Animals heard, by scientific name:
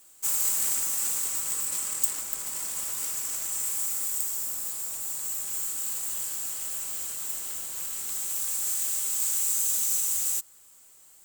Leptophyes punctatissima